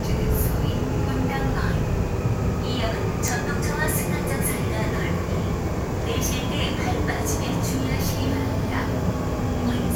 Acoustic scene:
subway